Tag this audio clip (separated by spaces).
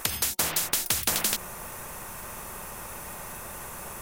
breakbeat dnb drum-loop drums jungle